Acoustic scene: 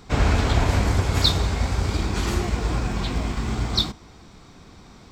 residential area